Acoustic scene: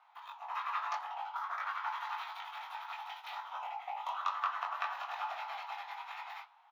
restroom